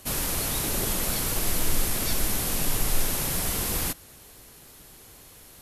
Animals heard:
Hawaii Amakihi